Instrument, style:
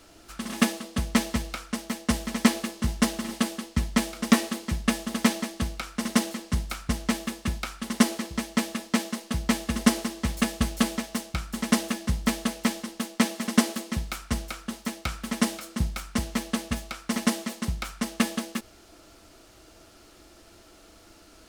drum kit, latin